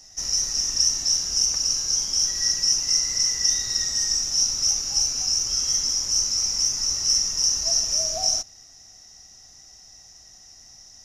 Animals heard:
Black-faced Antthrush, Piratic Flycatcher, Ruddy Pigeon, unidentified bird